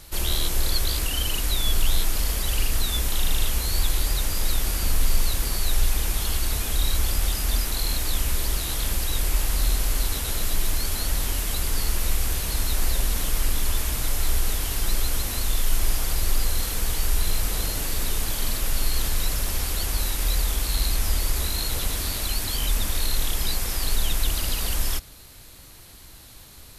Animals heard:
Eurasian Skylark